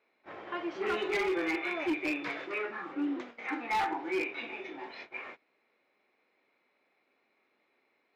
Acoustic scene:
elevator